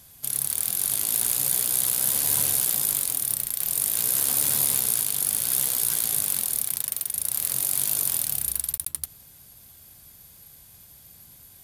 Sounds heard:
bicycle, vehicle